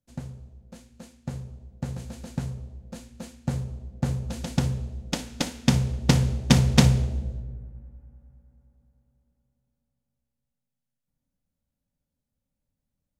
Dark Drumbeat
A 9sec crescendo of marching drums (snares and toms)
Made by request for "dianakennedy"